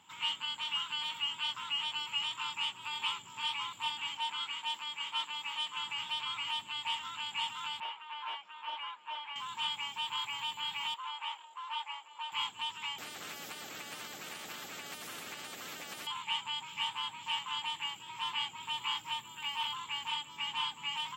Loud Rhythmic Frogs
Loud, insane frogs in Pass Christian, Mississippi. They chirp in a rhythm that sounds almost like techno music. Loud, repetitive sounds that make you feel like you're going crazy. Recorded at very close range with my iPhone 8.